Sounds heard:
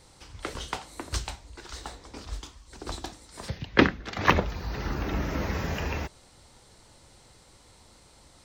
footsteps, window open close